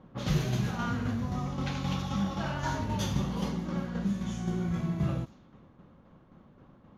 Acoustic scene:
cafe